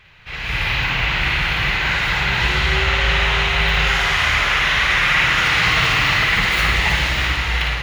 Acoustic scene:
residential area